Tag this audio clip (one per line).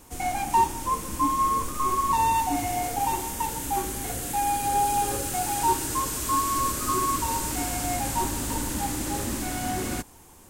calliope
street
steam
ambience